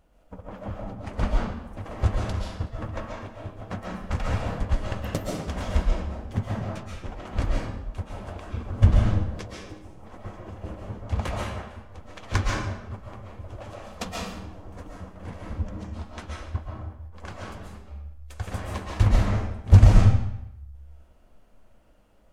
RAH Flapping Fabric 2
Recording #2 of my own shirt flapped, snapped, whipped, waved etc. If you pitch-shift this down (or slow it down) it can sound (IMO) indistinguishable from, say, a large flag or large sail being pulled and snapped in the wind.
This had recording noise removed, and silences auto-trimmed, with auto-regions from that trimming generated and saved in the file (handy for selecting a sound region easily or exporting regions as a lot of separate sounds).